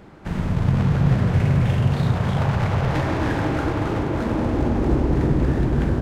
Thunder Storm Fantasy Atmosphere